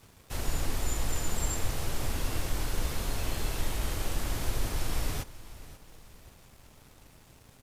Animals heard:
Black-throated Green Warbler, Golden-crowned Kinglet